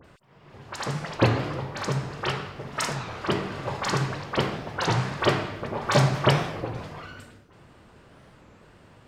HOW I DID IT?
A record sound of a toilet door handle.
Effects : hight-pitched (-10) ; low-pitched (+3) ; fade in ; fade out.
DESCRIPTION
// Typologie (Cf. Pierre Schaeffer) :
V'' (itération varié) + X (continu complexe)
// Morphologie (Cf. Pierre Schaeffer) :
1- Masse:
Son canelé
2- Timbre harmonique:
sec, métallique
3- Grain:
Rugueux
4- Allure:
Pas de vibrato
5- Dynamique :
Attaque violente
6- Profil mélodique:
Variation scalaire
7- Profil de masse
Site : impulsions de la poignées créant plusieurs bruits se répétant à chaque impulsion.